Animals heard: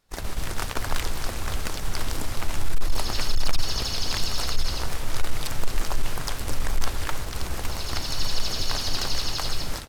Dark-eyed Junco